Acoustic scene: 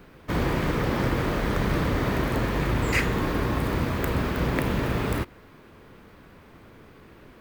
residential area